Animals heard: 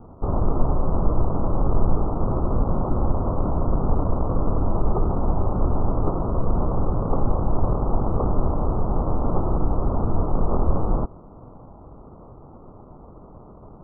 Unknown